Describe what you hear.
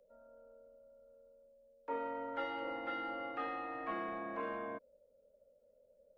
Here is the second carillon recording in the Carillon Bells pack. God Rest Ye Merry Gentlemen. Good holiday song. Hope you enjoy this as well.